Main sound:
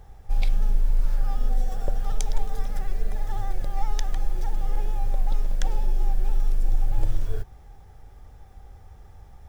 mosquito